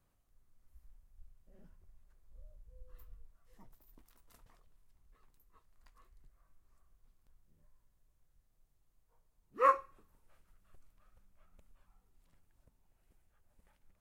I was playing with my mixed-breed dog, Mia, the other day, and so recorded her doing things. Running around, barking, panting, etc.
Sorry for the handleing noise and other unwanted noises you might find throughout the recording; I didn't even plan to record but then I thought why not, so I was unprepared.
Have a wonderful day; sharing is caring ☺